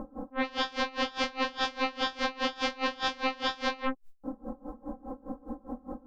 Warm Horn C4
An analog synth horn with a warm, friendly feel to it. This is the note C in the 4th octave. (Created with AudioSauna.)
brass, horn, synth, warm